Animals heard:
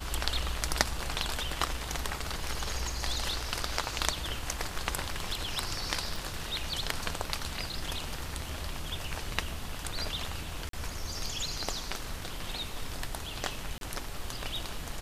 Chestnut-sided Warbler, Red-eyed Vireo